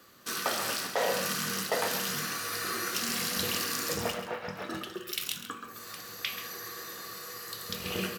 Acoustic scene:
restroom